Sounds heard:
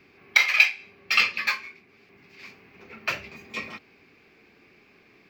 cutlery dishes, microwave